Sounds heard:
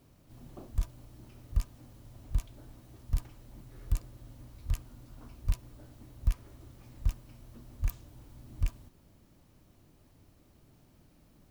drip, liquid